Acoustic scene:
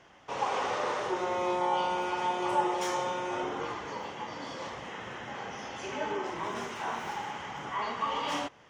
subway station